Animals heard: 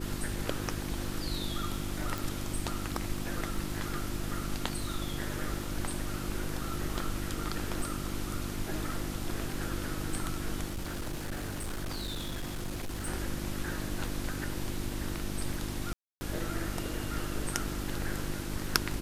American Crow, Red-winged Blackbird